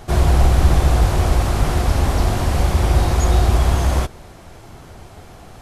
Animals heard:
Song Sparrow